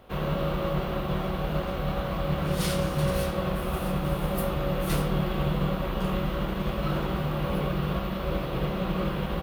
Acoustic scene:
elevator